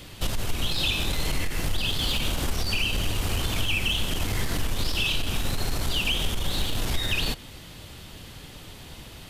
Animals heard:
Eastern Wood pewee, Red-eyed Vireo